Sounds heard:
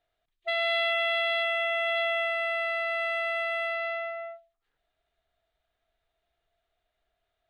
wind instrument and woodwind instrument, musical instrument, music